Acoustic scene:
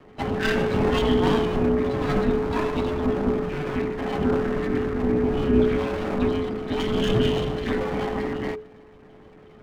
cafe